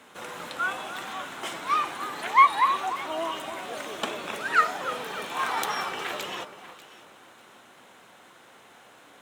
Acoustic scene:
park